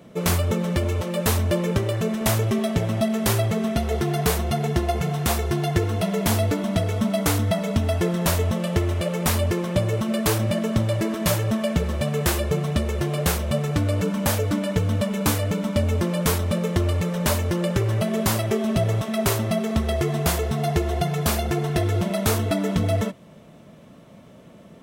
Electrobeep track loop.8 Bits music
Electrobeep track loop.
Synths: Ableton live,Bleep Vsti.